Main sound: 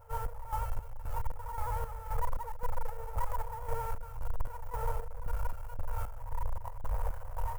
mosquito